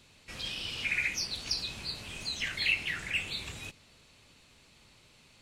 House finch, Crow, Mockingbird, Doves
wildlife, bird